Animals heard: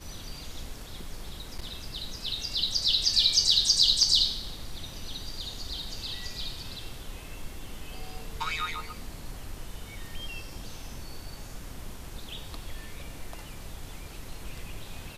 American Robin, Black-throated Green Warbler, Eastern Wood pewee, Ovenbird, Red-breasted Nuthatch, Red-eyed Vireo, Wood Thrush